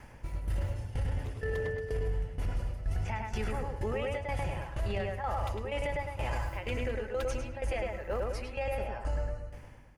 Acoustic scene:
car